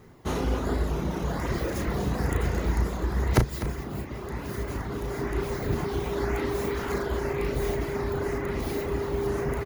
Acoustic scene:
street